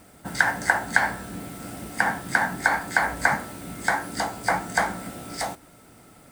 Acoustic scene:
kitchen